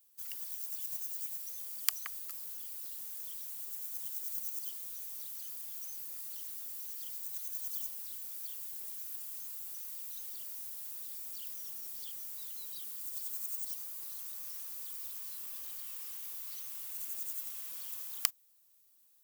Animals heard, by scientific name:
Poecilimon jonicus